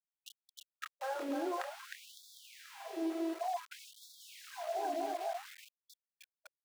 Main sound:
sigh